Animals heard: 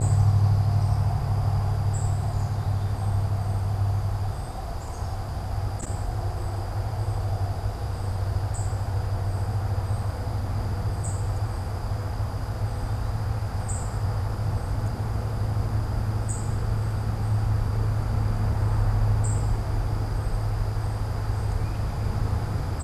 unidentified bird